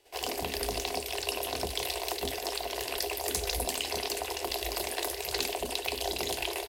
Water Drip - 3
splash, tap, wet, dripping, liquid, rain, raining, water, drip